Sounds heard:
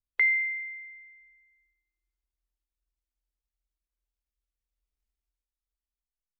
piano, keyboard (musical), musical instrument, music